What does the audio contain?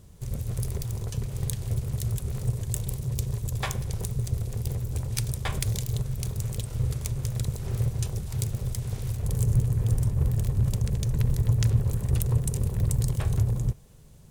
foley,fireplace,burning,crackling,wood,flame,expanding,heated,metal,tension 02 M10
Sound of a heated metal fireplace making expansion torsion sounds. Subtle metal hit sound.
fireplace, element, design, pressure, torsion, expanding, friction, field-recoridng, foley